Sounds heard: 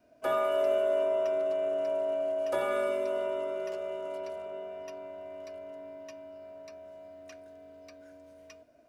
tick-tock, clock, mechanisms